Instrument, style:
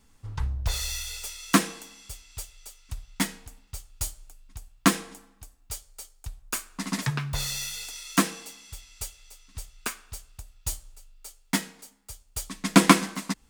drum kit, blues